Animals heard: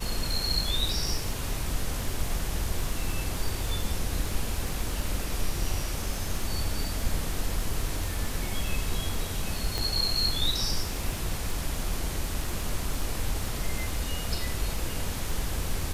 Black-throated Green Warbler, Hermit Thrush